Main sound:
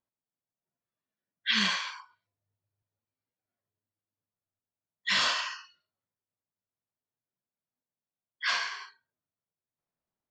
sigh